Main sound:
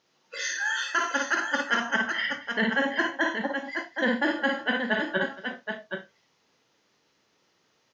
laughter